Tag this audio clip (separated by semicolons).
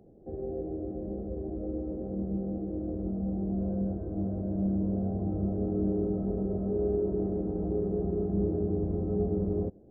dreamy; multisample; soundscape; artificial; ambient; evolving; drone; pad; smooth